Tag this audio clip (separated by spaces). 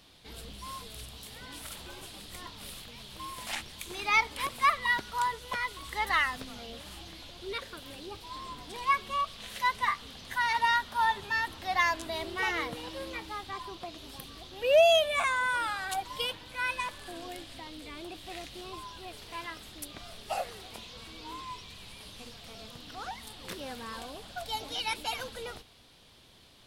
children kids parents park playing